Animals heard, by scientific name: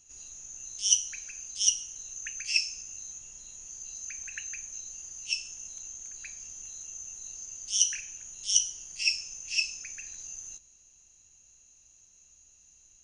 Dendropsophus minutus, Leptodactylus podicipinus